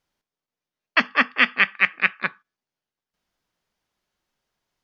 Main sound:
laughter